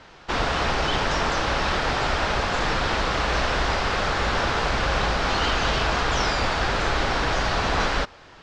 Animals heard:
Rose-throated Becard